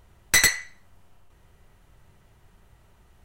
Beer Bottle Clinks-03
bottle, beer, klang, hit, clink, clang, jangle